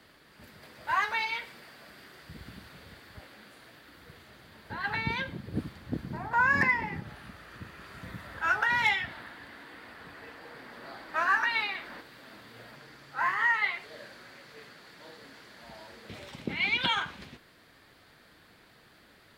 I used a recording app on my Samsung Galaxy 3 phone to capture a caged parrot talking to itself, outside of a local restaurant. Unfortunately there was also a couple talking - but the parrot is loud and distinctive. A little wind noise. Cleaned up in Audacity. And I have no idea what the parrot was saying!